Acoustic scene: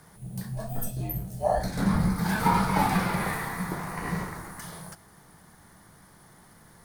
elevator